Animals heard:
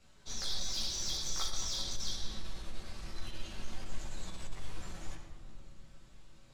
Black-capped Chickadee, Blackburnian Warbler, Ovenbird, Red-eyed Vireo